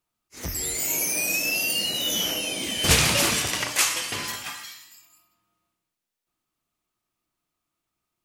Magical Elf Entrance
A sound design used for a theme park's Holiday show where an elf suddenly appears and flies into a small room full of objects.
christmas, holiday, debris, bang, rocket, elf, xmas, fly, boom, magic, crash